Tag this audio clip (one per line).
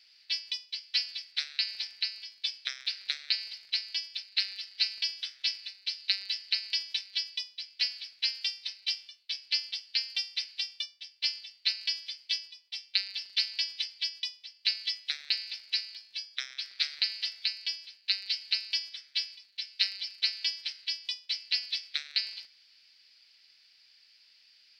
synth
techno
elektro
electro
ambient
bpm-140
new
modern